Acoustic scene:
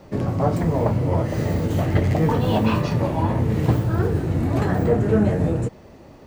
elevator